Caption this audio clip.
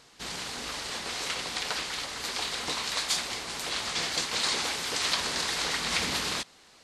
memorial crash rainbuildup
Memorial Day weekend rain and thunderstorm recordings made with DS-40 and edited in Wavosaur. An impressive thunder clap gets this gradual build up rain going while neighbors scramble to get inside.